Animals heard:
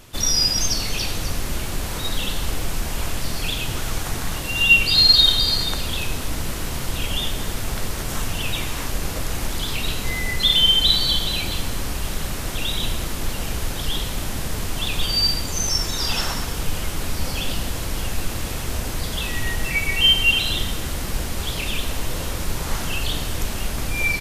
Hermit Thrush, Red-eyed Vireo